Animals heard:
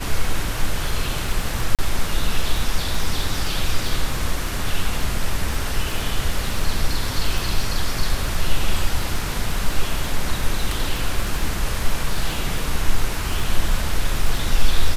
Ovenbird, Red-eyed Vireo